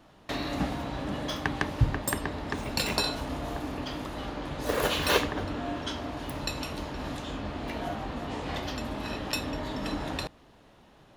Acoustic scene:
restaurant